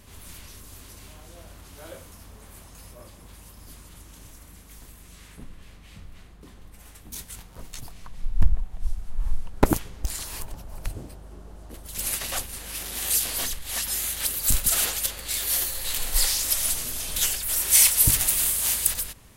Industrial Blue foam (Noise)
Stereo
I captured it during my time at a lumber yard.
Zoom H4N built in microphone.